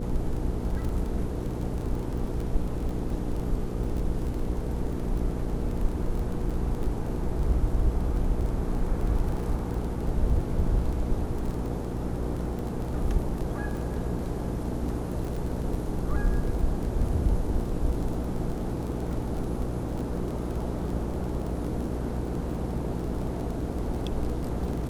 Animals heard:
Canada Goose